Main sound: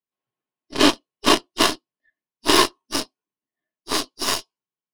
sniff